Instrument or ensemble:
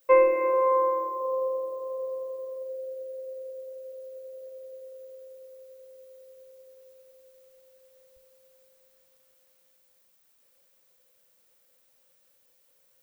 folk harp